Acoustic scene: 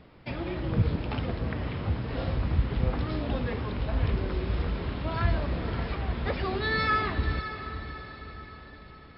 residential area